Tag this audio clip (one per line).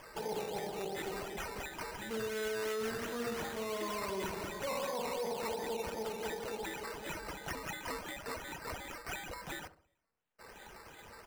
Christmas
hohoho